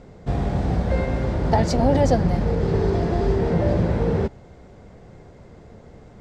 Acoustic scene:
car